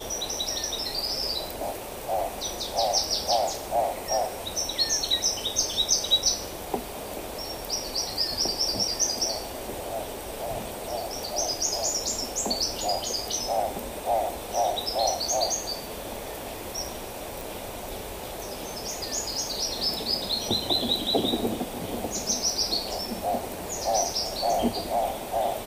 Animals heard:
Brown Woodland-Warbler, Hartlaub's Turaco